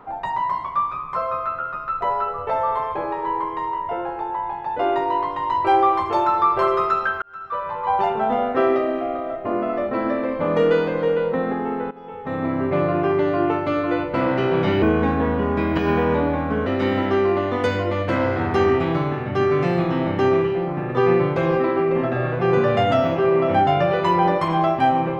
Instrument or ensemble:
solo piano